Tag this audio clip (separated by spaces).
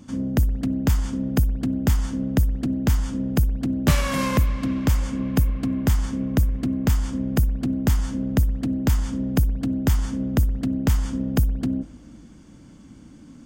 Hit LeAd techno Kick bounce Reason house music Punch pan